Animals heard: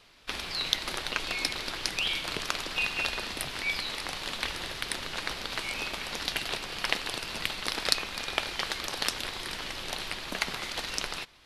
Iiwi